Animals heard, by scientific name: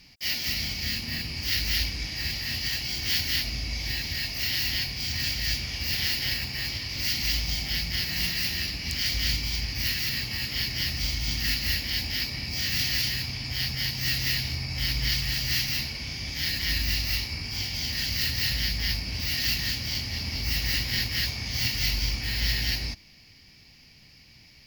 Pterophylla camellifolia